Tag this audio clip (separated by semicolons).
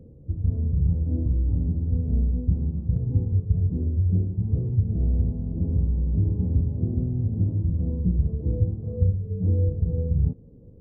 jazzy; Jazz; music; game; videogamemusic